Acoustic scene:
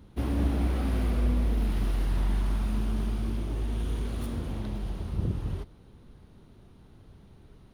street